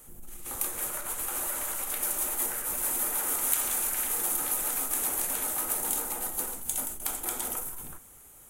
Serving popcorn in a bowl
food, popcorn, snack